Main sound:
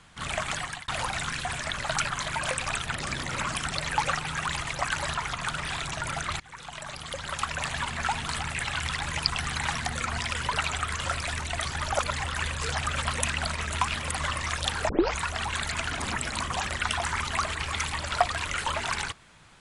stream or river